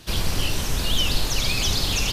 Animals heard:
Black-throated Blue Warbler, Ovenbird, Red-eyed Vireo, Scarlet Tanager